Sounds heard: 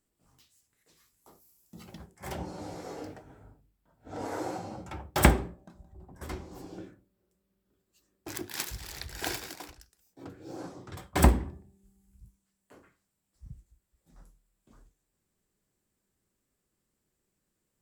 footsteps, wardrobe drawer open close